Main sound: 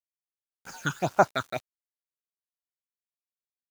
laughter